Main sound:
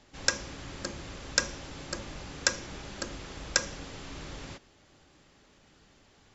valve